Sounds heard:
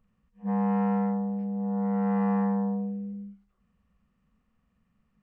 wind instrument and woodwind instrument, musical instrument, music